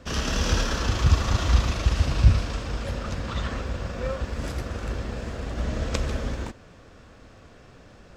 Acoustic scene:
residential area